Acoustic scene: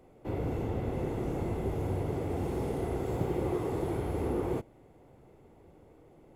subway